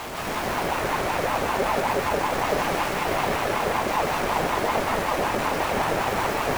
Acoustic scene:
restaurant